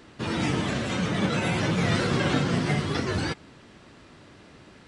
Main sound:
speech